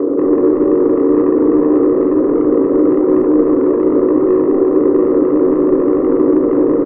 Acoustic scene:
park